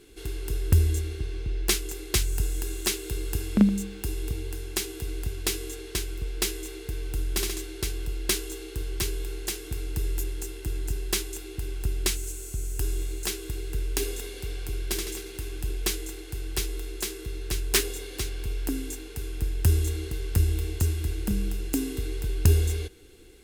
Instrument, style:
drum kit, latin